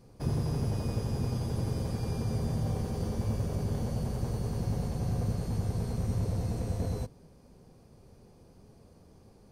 Two glasses standing on top of a washing machine in action.
Recorded with Zoom H2. Edited with Audacity.
vibrator, glass, rumble, vibration, washing-machine, washer, clang, collision